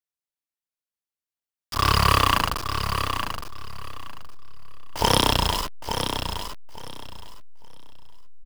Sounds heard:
breathing, respiratory sounds